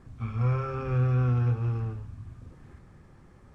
Scream recorded with Dell laptop
666moviescream, creature, goof, monster